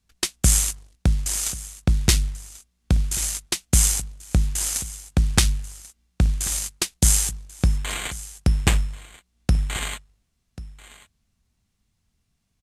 A 4 bar loop at 72 BPM. Created with an old Boss drum machine processed through a Nord Modular.
loop, drum, percussion, beat, digital, glitch